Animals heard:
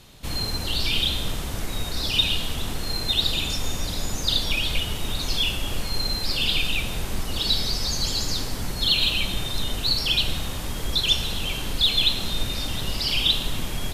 Black-capped Chickadee, Blackburnian Warbler, Chestnut-sided Warbler, Red-eyed Vireo